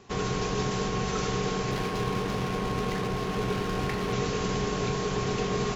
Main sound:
pump